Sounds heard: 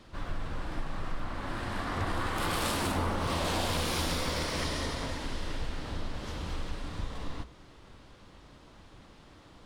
car passing by, engine, car, motor vehicle (road), vehicle